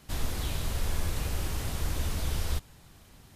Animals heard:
Blue-headed Vireo, Ovenbird